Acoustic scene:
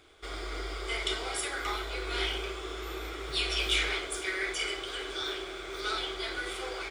subway